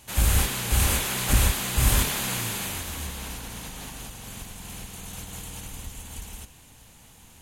1970 VW Bug Engine Starting Sputtering
Using a Zoom H2n to record the sound of my 1970 VW Beetle as I started it.